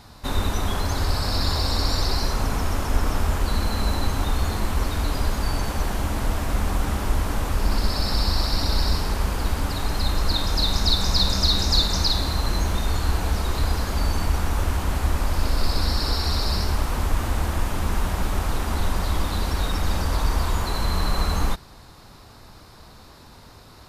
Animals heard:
Ovenbird, Pine Warbler, Winter Wren